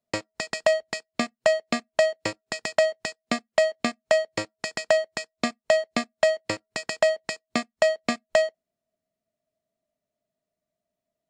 pss-130 rhythm latin
A loop of the latin rhythm from a Yamaha PSS-130 toy keyboard. Recorded at default tempo with a CAD GXL1200 condenser mic.
electronic, keyboard, loop, percussion, Portasound, PSS-130, PSS130, rhythm, toy, Yamaha